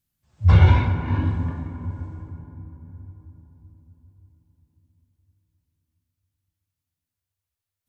This pack of 'Monster' noises, are just a few recordings of me, which have lowered the pitch by about an octave (a B5 I think it was), and then have processed it with a few effects to give it slightly nicer sound.
beast, beasts, creature, creatures, creepy, growl, growls, horror, monster, noise, noises, processed, scary